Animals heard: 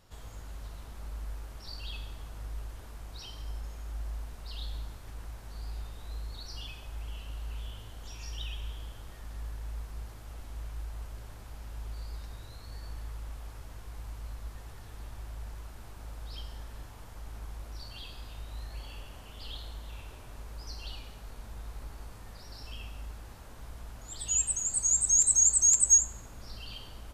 Black-and-white Warbler, Eastern Wood pewee, Red-eyed Vireo, Scarlet Tanager